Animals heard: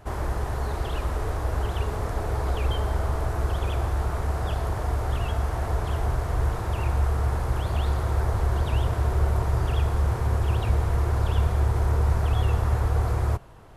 Red-eyed Vireo